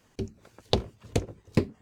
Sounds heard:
walk and footsteps, wood